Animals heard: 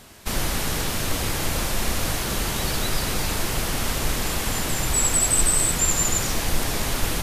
Golden-crowned Kinglet, Yellow-rumped Warbler